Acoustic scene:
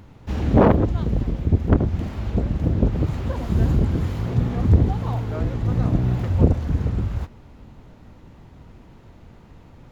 street